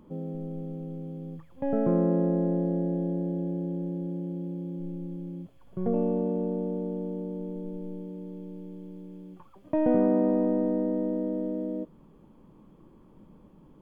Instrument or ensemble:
electric guitar